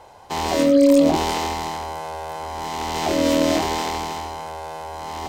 created with Yamaha TG-33 Tone generator sound
synth, yamaha, tone, noise, experimental, tg-33, generator